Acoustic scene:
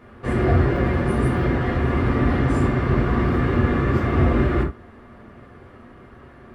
subway